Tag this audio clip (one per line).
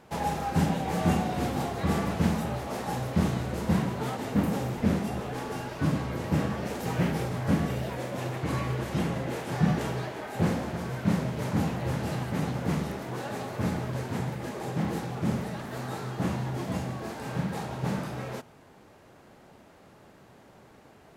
brazylian
city
drum
field-recording
maracatu
marching
megaphone
parade
percussion
rhythm
seville
slogans